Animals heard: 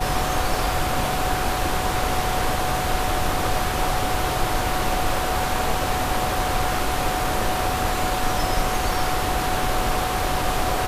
Brown Creeper